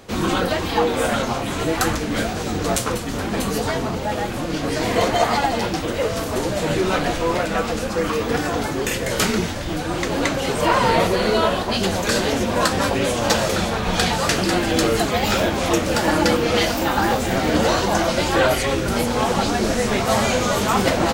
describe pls
Thailand crowd ext medium restaurant Phuket covered eating area heavy walla murmur and metal serving sounds + Thai tour guide in english walking around talking to group